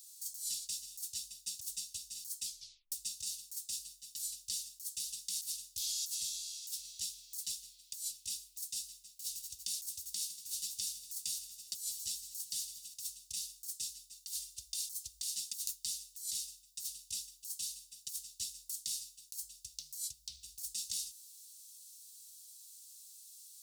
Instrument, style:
drum kit, latin